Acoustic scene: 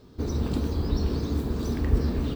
residential area